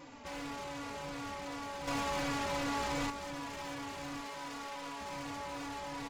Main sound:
fan